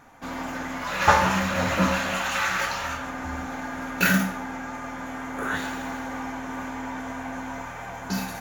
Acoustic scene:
restroom